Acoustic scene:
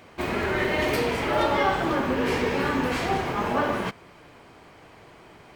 subway station